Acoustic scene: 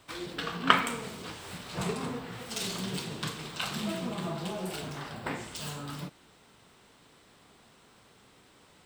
crowded indoor